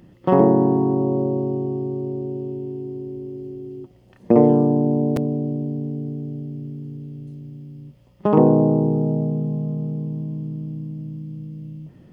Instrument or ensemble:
electric guitar